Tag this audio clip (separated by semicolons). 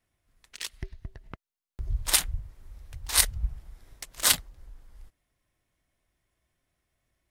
Pen; Plastic; Rock; Scraping